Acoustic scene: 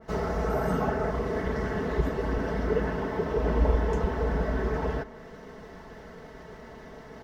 subway